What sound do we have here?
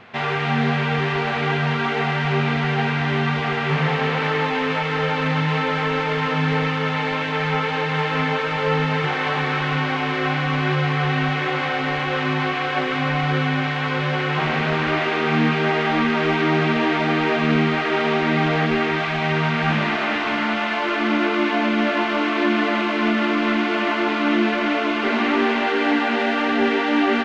A simple electronic pad loop in g-minor